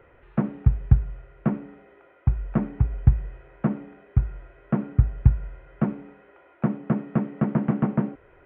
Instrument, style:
drum kit, rock